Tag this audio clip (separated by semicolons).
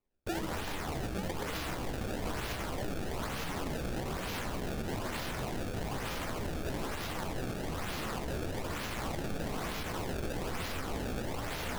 loop; 120-bpm; rhythmic; delay; metallic; percussion-loop; percussion; rhythm